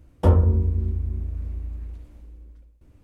Metal container 3 loud
A hit on a metal container
container, hit, loud, Metal